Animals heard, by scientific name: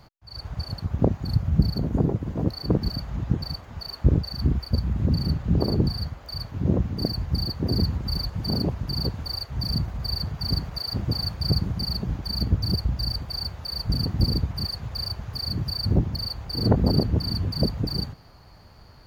Gryllus campestris